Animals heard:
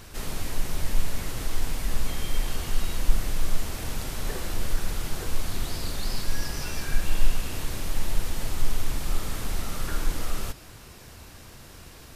American Crow, Hermit Thrush, Northern Parula, Red-winged Blackbird